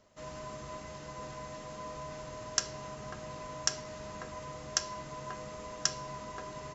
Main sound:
valve